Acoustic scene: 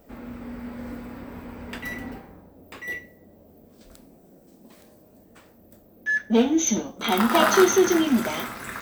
kitchen